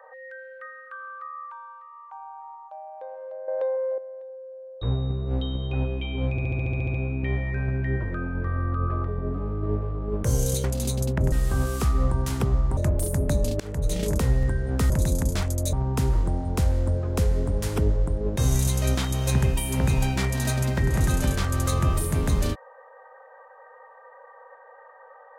Deep Space Garage Band
ambient, cyberpunk, deep, garage-band, garageband, mysterious, techno